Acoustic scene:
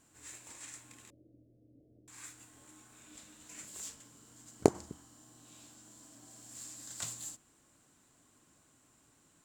restroom